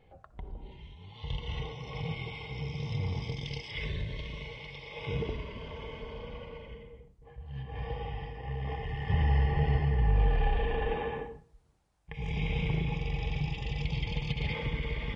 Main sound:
snoring